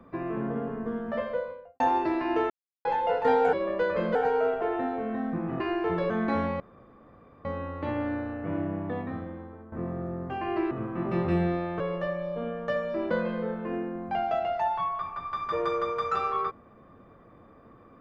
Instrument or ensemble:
solo piano